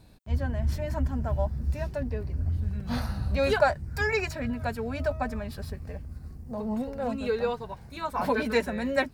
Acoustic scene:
car